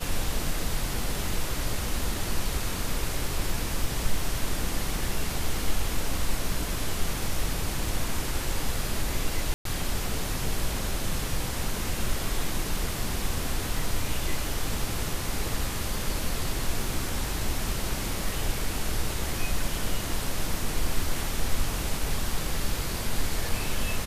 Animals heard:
Swainson's Thrush